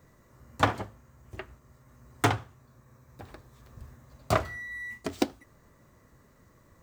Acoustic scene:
kitchen